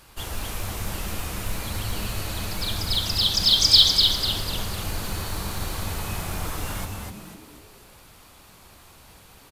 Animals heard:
American Robin, Black-throated Blue Warbler, Ovenbird, Pine Warbler, Red-breasted Nuthatch, Red-eyed Vireo